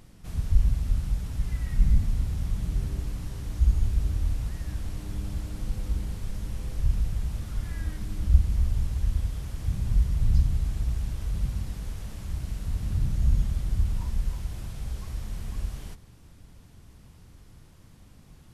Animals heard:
Rufous-capped Warbler